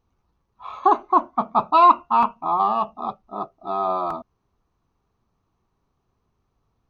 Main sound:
laughter